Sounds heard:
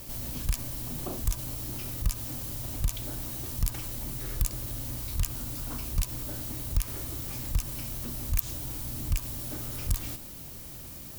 drip, liquid